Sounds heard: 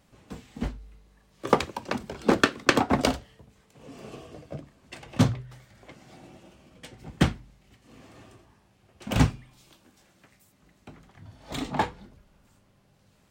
wardrobe drawer open close, window open close